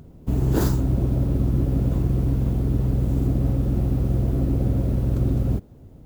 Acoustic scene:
car